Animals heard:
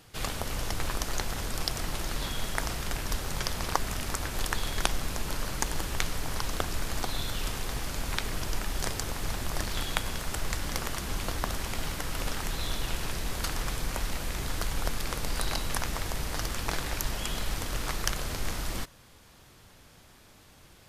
Blue-headed Vireo